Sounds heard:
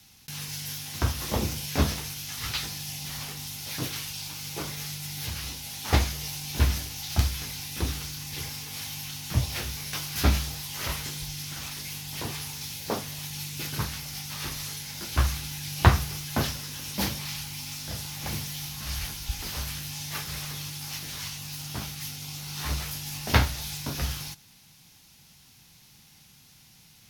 footsteps, running water